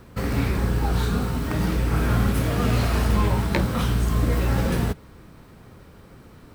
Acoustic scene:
cafe